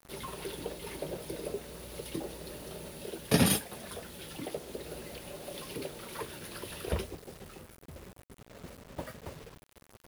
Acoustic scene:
kitchen